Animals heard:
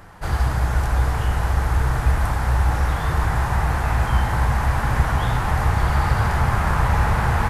Eastern Towhee